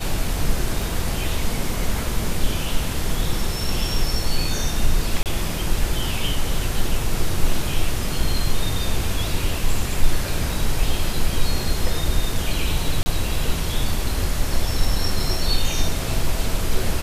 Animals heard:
Black-capped Chickadee, Black-throated Green Warbler, Blue Jay, Red-eyed Vireo, Winter Wren